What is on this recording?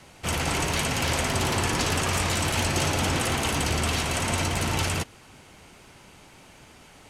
Recordings from "Prater" in vienna.
leisure-park, field-recording, vienna, prater, people